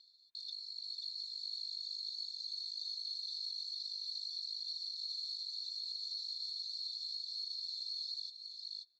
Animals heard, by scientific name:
Oecanthus quadripunctatus